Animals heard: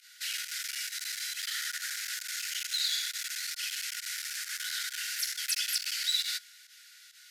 American Crow, Blue-headed Vireo, Red Squirrel, Red-breasted Nuthatch, Red-eyed Vireo